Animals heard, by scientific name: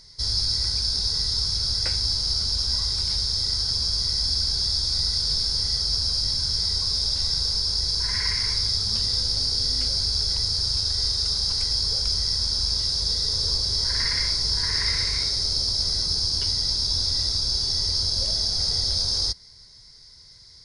Boana albopunctata